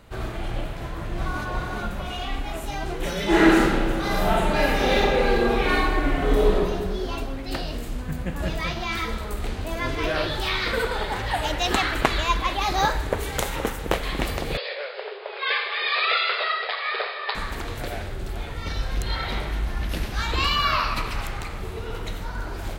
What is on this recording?
20060218.kids.playground
voices of kids playing, unprocessed. Recorded in a courtyard at the Triana district (Seville, S Spain) / voces de niños jugando en un patio del barrio de Triana (Sevilla)